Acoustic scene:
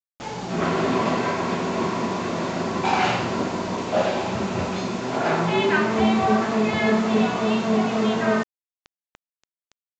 cafe